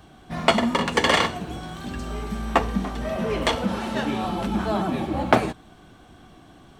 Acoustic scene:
crowded indoor